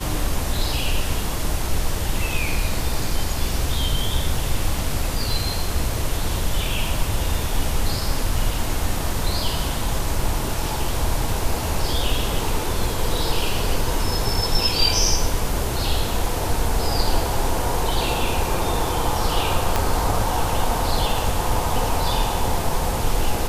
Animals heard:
Black-throated Green Warbler, Blue Jay, Broad-winged Hawk, Eastern Wood pewee, Great Crested Flycatcher, Red-eyed Vireo